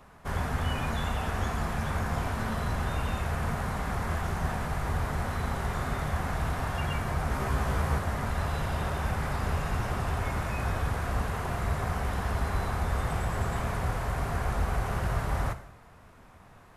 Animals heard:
Wood Thrush